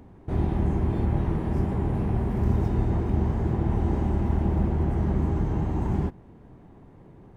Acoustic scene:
bus